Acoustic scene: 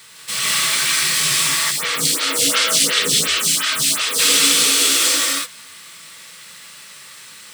restroom